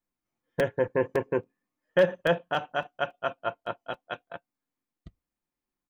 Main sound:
laughter